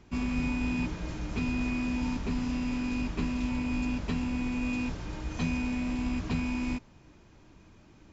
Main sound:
slide rail